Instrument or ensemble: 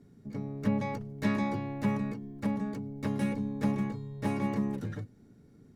acoustic guitar